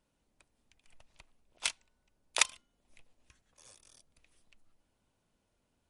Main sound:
violin